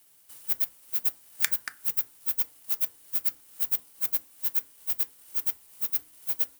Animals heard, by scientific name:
Platycleis intermedia